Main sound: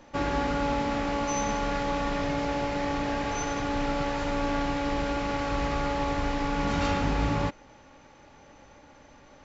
fan